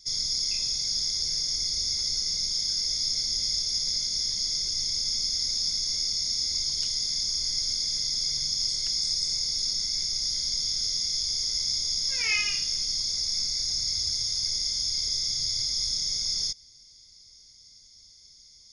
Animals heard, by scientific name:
Physalaemus marmoratus, Pithecopus azureus